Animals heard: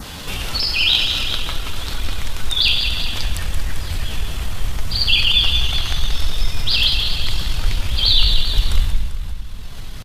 American Crow, American Robin, Indigo Bunting, Red-eyed Vireo